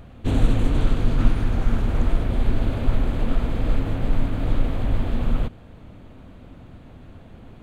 Diesel shunter passing by. Kazansky Railway Station. Moscow, 8 October 2021. Around 7.30 PM
Diesel shunter passing by. Kazansky Railway Station. Moscow, 8 October 2021
train, rail, trains, shunter, rail-road, railroad, binaural